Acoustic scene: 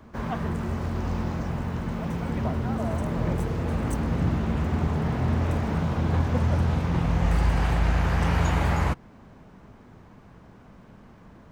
street